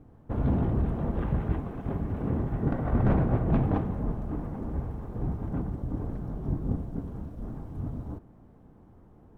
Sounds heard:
thunder, thunderstorm